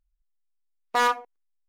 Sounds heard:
vehicle horn and car horn and honking, car, motor vehicle (road), vehicle, alarm